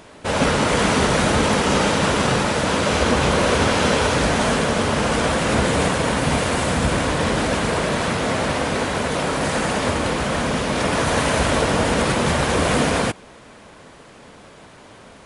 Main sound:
waves